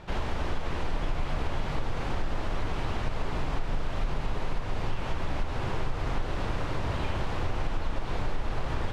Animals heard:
Red-eyed Vireo